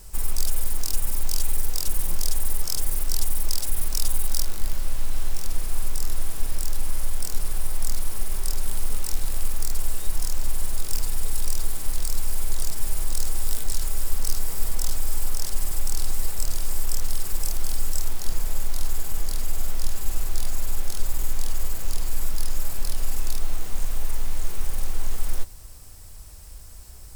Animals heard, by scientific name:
Stauroderus scalaris